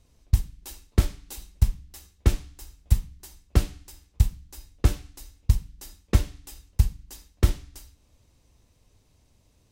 mLoops #4 93 BPM
A bunch of hip-hop drum loops mixed with compression and EQ. Good for Hip-Hop.
Compressed, BPM